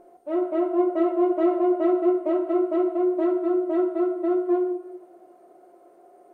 Different examples of a samba batucada instrument, making typical sqeaking sounds. Marantz PMD 671, OKM binaural or Vivanco EM35.
brazil, drum, groove, pattern, percussion, rhythm, samba, squeak, squeal